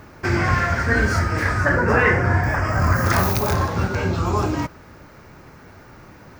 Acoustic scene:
crowded indoor